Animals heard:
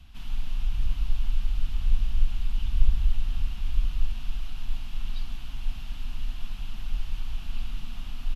Hawaii Amakihi